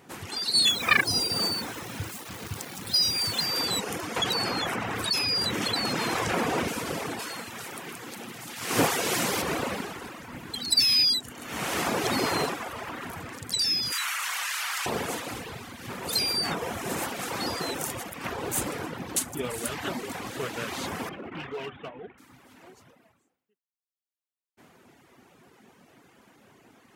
Seagull Show [Beach Sipar, Mošćenička Draga, Croatia, 2019-09-12]
#NATURE
Recording of the dancing seagulls during their dinner time.
Nagranie rozkrzyczanych mew podczas kolacji :)